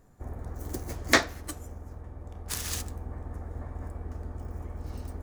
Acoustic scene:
kitchen